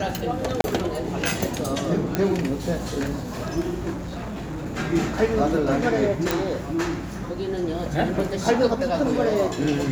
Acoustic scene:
restaurant